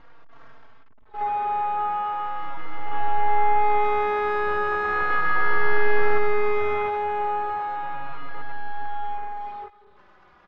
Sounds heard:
wind instrument and woodwind instrument, musical instrument, music